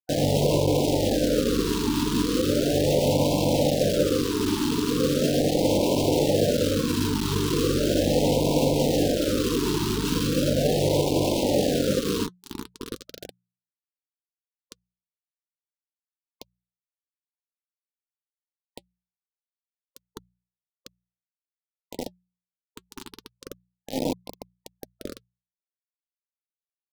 dec2016 Naiwasha Lake Water Pumps ambient Kenya
Kenya - Naiwasha Lake FlowerFactory water pumps
Lake, Naiwasha, Pump, Water